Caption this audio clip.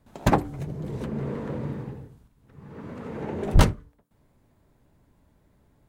16 - Sliding door - opening and closing
Close perspective, inside
CZ, Czech, Pansk, Panska